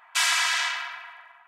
Just another time-stretch experimental noise. Now with time-stretched delay.